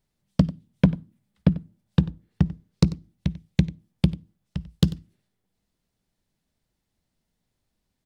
Tapping a mini-mag flashlight on a soft floor multiple times, with microphone about 10 inches away.